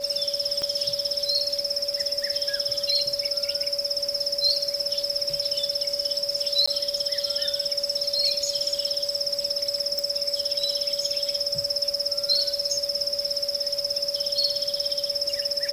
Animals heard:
Vitelline Masked-Weaver